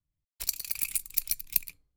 perc-rolling-machine2
Cigarette rolling machine sounds, recorded at audio technica 2035. The sound was little bit postprocessed.
wierd, perc